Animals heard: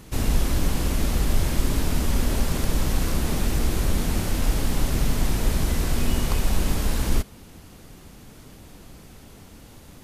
Hermit Thrush